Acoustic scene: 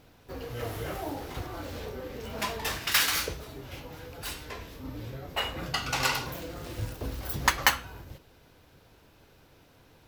restaurant